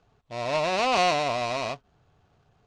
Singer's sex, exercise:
male, arpeggios